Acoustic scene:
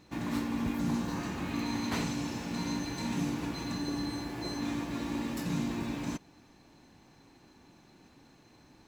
cafe